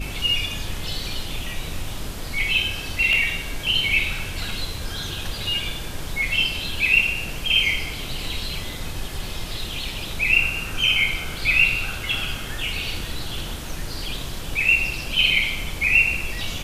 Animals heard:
American Crow, American Robin, Eastern Kingbird, Hermit Thrush, Red-eyed Vireo